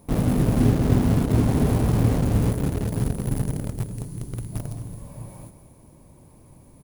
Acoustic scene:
elevator